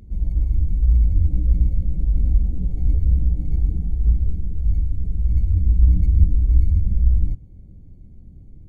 It can be described as an energy shield pulsating. Furthermore analysis dictates that can be sound as an anti-gravity engine or an energy whirling guroscope as a cental matrix of a spaceship. The constraction of the sound consists of an ambient meditative soundtrack "transmuted" using lower tones frequenses, raising bass and phaser pack. Sound application system Audacity.
vibration, drone, noise, Humming, Phaser, Spaceship, engine, atmosphere, soundscape, sounddesign, sci-fi, scape, ambience, Energy, ambient